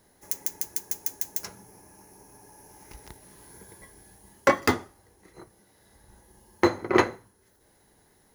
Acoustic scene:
kitchen